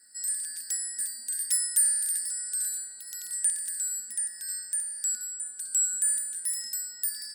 I recorded this sounds by a Sound Blaster Live! I used my Philips SBC 3050 condenser electret microphone. Before uploading, in 2015, I applied a little noise reduction in Audacity software.
wind-chimes, chime, bells, windchimes, chimes, jingle, metallic